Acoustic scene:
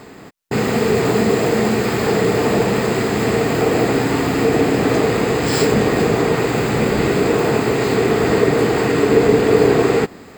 subway